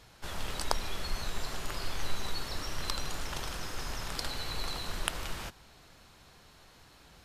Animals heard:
Winter Wren